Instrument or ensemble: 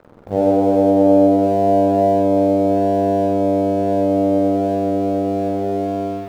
french horn